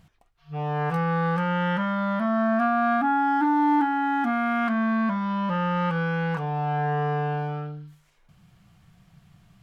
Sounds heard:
wind instrument and woodwind instrument, musical instrument, music